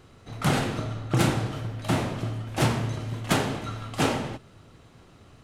Street protest due to electrical power shutdown, Buenos Aires, Feb. 2015
batucada, gritos, protesta, Riot, street-protest